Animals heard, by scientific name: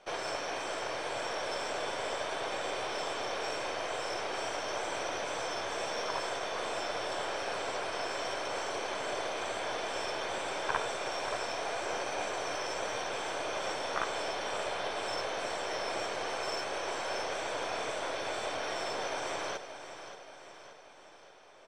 Phyllomedusa distincta